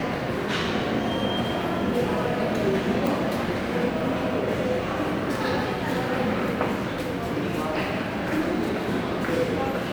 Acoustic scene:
subway station